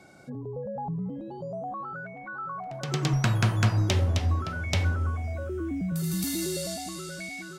Some haunted drumming somewhere in space.
Made with Roland V-drums, Roland Handsonic and microKorg, recorded with WavePad.